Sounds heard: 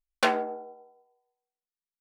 snare drum, drum, percussion, musical instrument, music